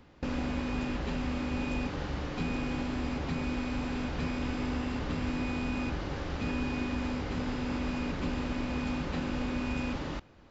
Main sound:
slide rail